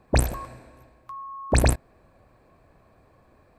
Sine waves processed randomly to make a cool weird video-game sound effect.